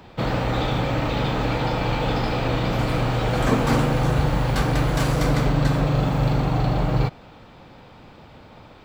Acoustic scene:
elevator